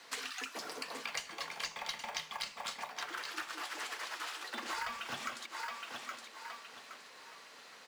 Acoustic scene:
kitchen